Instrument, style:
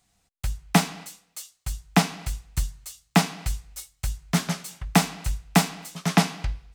drum kit, rock